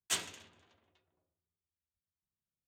Contact mic on a large metal storage box. Dropping handfuls of pebbles onto the box.